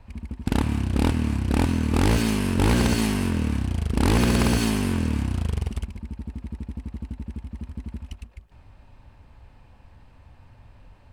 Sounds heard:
motorcycle, motor vehicle (road), vehicle